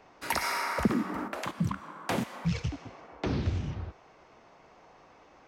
glicz 0002 1-Audio-Bunt 2
breakcore, bunt, digital, drill, electronic, glitch, harsh, lesson, lo-fi, noise, NoizDumpster, rekombinacje, square-wave, synthesized, synth-percussion, tracker